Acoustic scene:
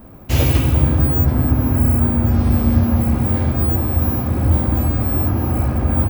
bus